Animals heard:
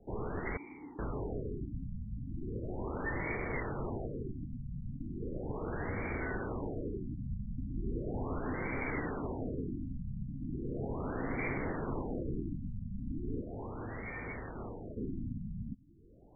Red-eyed Vireo, Wood Thrush